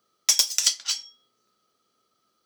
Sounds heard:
cutlery and silverware, domestic sounds and home sounds